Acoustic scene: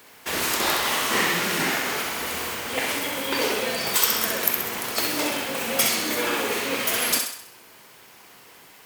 subway station